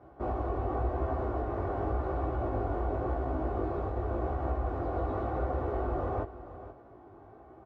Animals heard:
American Goldfinch